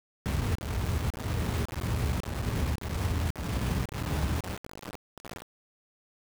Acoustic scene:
bus